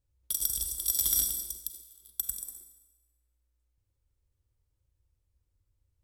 jingle bowl
Dropping some small metal pieces into a glass bowl. Recorded with a Cold Gold contact mic into a Zoom H4.
drop, noise, contact, glass, jingle, metal